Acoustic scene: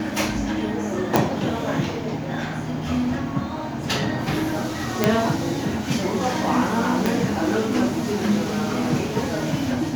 crowded indoor